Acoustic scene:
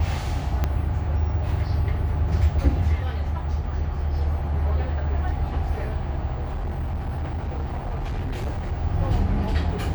bus